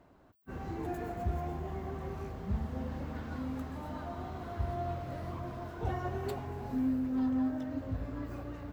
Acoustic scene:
park